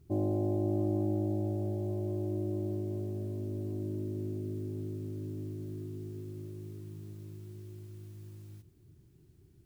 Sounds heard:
keyboard (musical), musical instrument, music